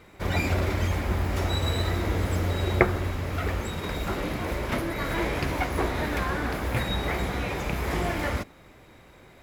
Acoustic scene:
subway station